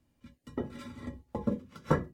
Toilet-Tank Lid Move-05
This is the sound of the lid of a toilet tank being dragged along the tank.
ceramic, drag, grind, grinding, scrape, scraping, toilet